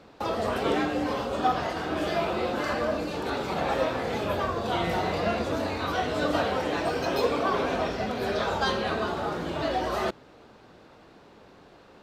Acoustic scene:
crowded indoor